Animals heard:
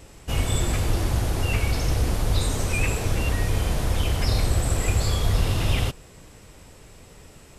Black-capped Chickadee, Gray Catbird